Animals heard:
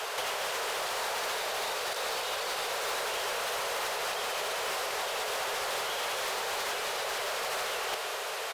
Ovenbird